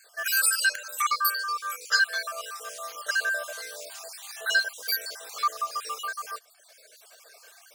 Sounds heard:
wind chime, chime, bell